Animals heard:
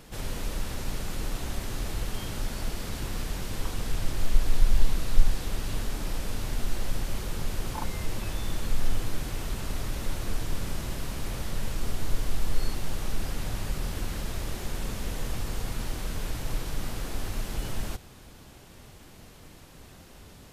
Hermit Thrush, Ovenbird